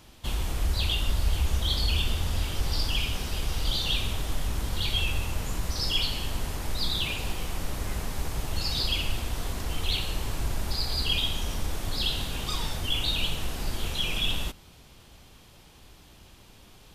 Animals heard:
Ovenbird, Red-eyed Vireo, Yellow-bellied Sapsucker